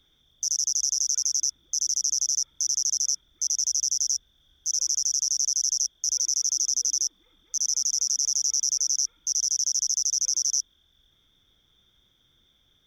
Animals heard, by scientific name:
Svercus palmetorum